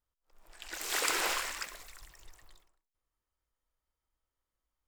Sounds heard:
water, splash and splatter, liquid